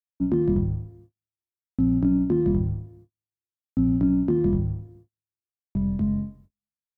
Mystery Book
A Mystery Type Sound
dark, mystical, thinking